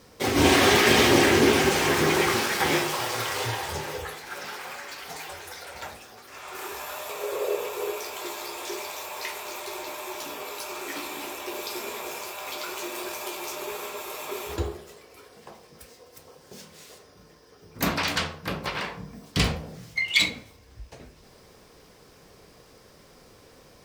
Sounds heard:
door open close, running water, toilet flushing